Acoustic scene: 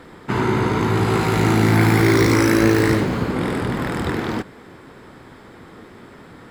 street